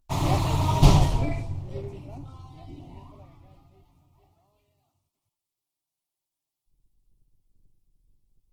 Spaceshuttle boarding, door closes
The okeechobee county fair. I board the space ship, and the door closes. Field recording, via plextalk ptp1 internal microphones.
compression, door, engine, dizzy, engines, music, air-compressor, people